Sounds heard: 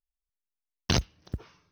fart